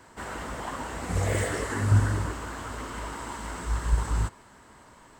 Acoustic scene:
street